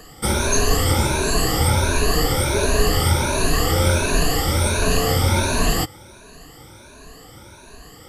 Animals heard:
Chestnut-capped Brushfinch